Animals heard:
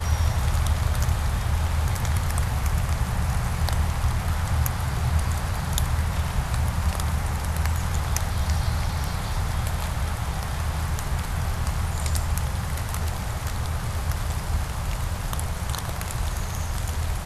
Black-capped Chickadee, Chestnut-sided Warbler